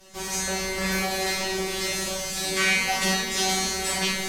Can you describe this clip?
subway tunnel +train passby bassy NYC, USA
NYC, USA, bassy, passby, subway, train, tunnel